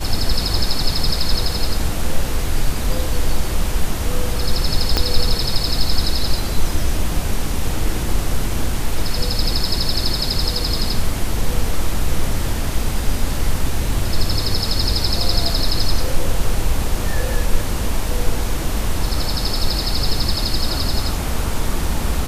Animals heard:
Black-throated Green Warbler, Blue Jay, Dark-eyed Junco, Mourning Dove, Yellow-rumped Warbler